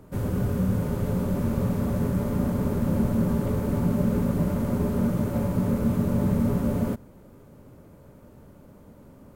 air vent 1
recording of my air vent